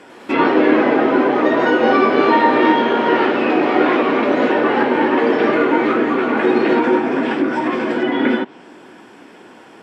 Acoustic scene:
park